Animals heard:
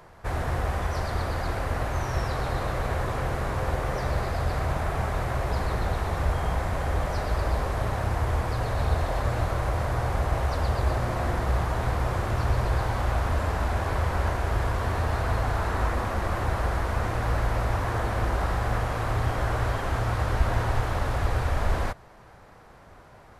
American Goldfinch, Red-winged Blackbird